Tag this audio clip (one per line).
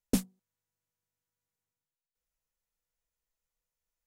909
drum
jomox
snare
xbase09